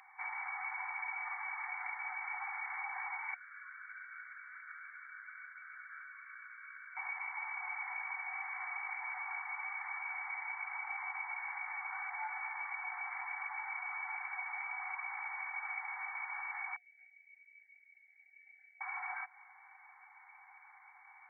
Night/Evening Ambience in Chiang Dao, Thailand
Evening recording outside my bungalow in North Thailand.
ambiance, chiang-dao, crickets, evening, field-recording, nature, night, southeast-asia, thailand